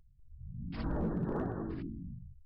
Made this in Audacity and WavePad for a portal or gateway that a player can pass through.
I imagined some kind of a rippling energy portal that appears to have the physical properties of gel or goo.
Made from two samples.